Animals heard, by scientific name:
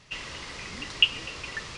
Boana bischoffi, Leptodactylus latrans, Sphaenorhynchus surdus